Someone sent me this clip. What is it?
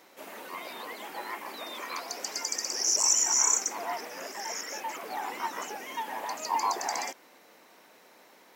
20080302.flamingos.corn.bunting
marsh ambiance with distant flamingos, Corn Bunting, Crested Lark, Coot... along with some wind noise. Sennheiser MKH60 + MKH30, Shure FP24 preamp, Edirol R09 recorder. Decoded to Mid-Side stero with Voxengo free VST plugin